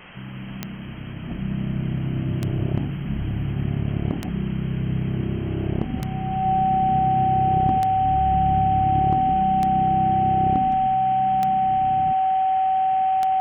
Guitar loop reverse 3
I made this using the looper on the POD. Just loud no effects except distortion and chorus.
loud, growl, guitar, reversed, looper, electric-guitar